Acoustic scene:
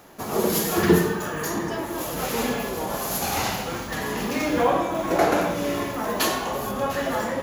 cafe